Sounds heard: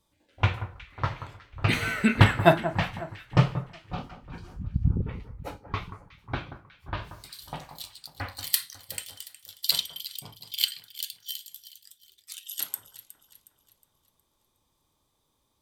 footsteps, keychain